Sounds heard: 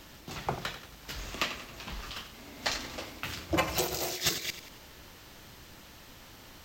footsteps, running water